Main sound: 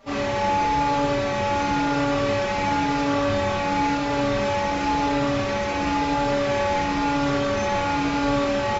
fan